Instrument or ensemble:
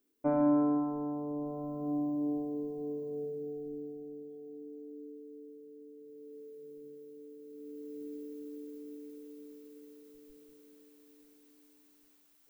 folk harp